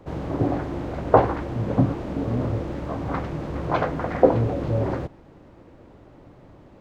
11.09.2015: around 13.00 p.m. Fieldecordnig made during the ethnographic research on the national road no. 92 in Torzym (Poland). Sounds of the renovation of Chrobry Motel in Torzym. Recorded by closed window.